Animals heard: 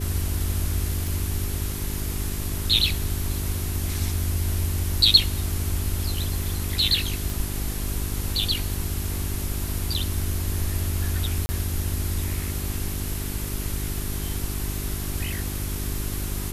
Eurasian Skylark